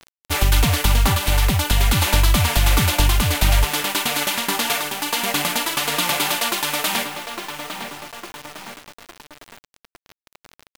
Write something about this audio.
Psy Trance Loop 12
The loop is made in fl studio a long time ago